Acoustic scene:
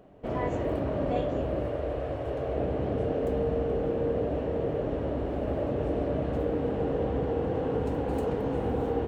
subway